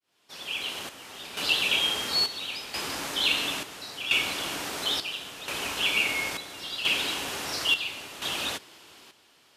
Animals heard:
Hermit Thrush, Red-eyed Vireo